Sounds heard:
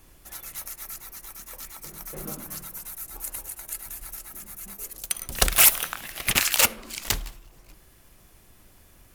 tearing